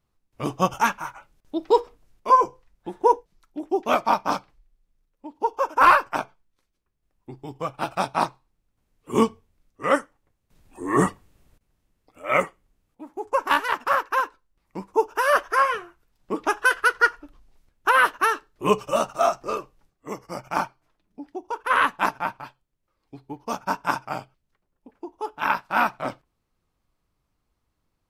Sebastian Denzer - Monkey
Different emotions of a cartoon/anime style monkey in a war game.
shout, ape, speak, game, voice, character, animal, cartoon, language, monkey, english, scream